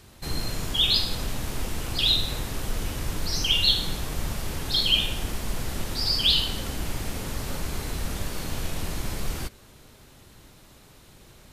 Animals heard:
Black-throated Green Warbler, Red-eyed Vireo